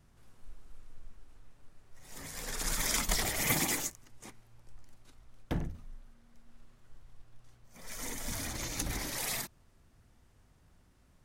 scraping-sandy
A sandy, scraping sound I used in one of my audiobooks. Do what you want with it.